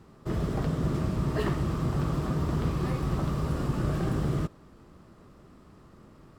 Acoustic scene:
subway